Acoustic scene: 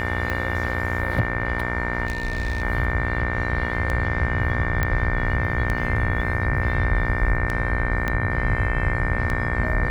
car